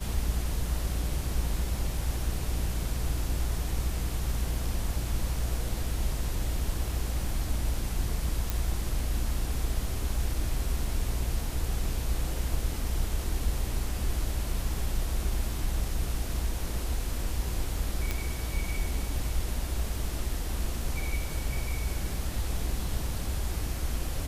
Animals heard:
Blue Jay